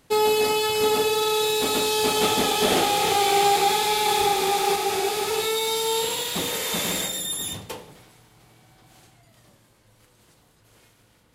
field recording of a dump truck compressing/destroying bulk trash in a desert street of a parisian suburb. wood breaking, glass breaking, impacts, glass being swept away, truck engine in the background. Recorded with a zoom h2n in X/Y stereo mode.